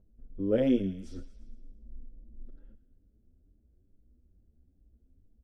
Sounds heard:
male speech and man speaking, speech, human voice